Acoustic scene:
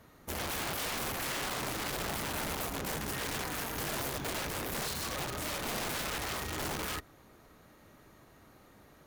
cafe